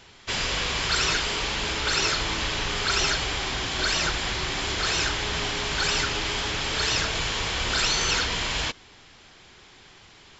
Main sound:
slide rail